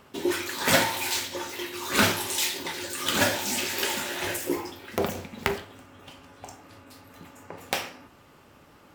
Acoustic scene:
restroom